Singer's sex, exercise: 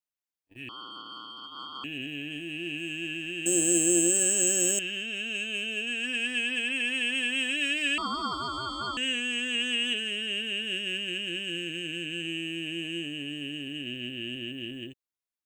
male, scales